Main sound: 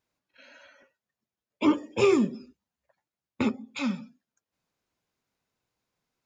throat clearing